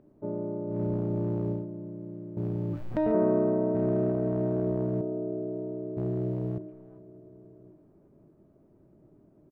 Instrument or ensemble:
electric guitar